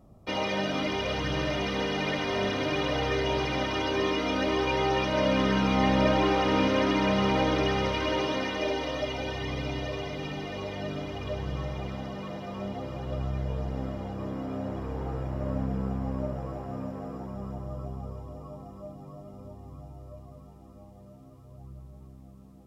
moving strings
Sampled impression of one of the sounds I made on my Roland D50.
D50, Synthesizer